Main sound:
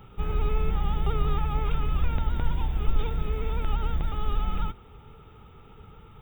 mosquito